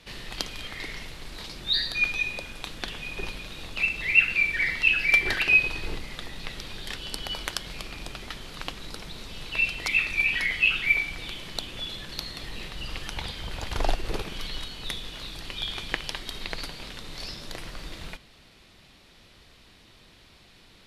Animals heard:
Iiwi, Red-billed Leiothrix